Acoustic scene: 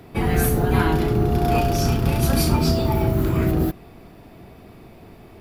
subway